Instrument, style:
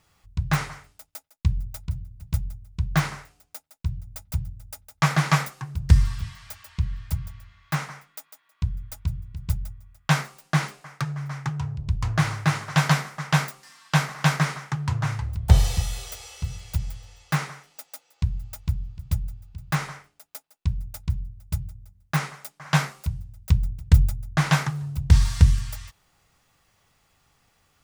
drum kit, hiphop